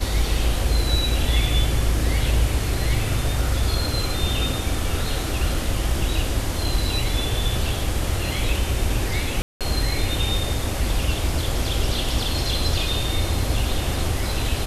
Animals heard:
Black-capped Chickadee, Ovenbird, Red-eyed Vireo